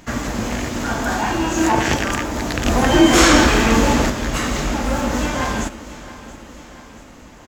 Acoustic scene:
subway station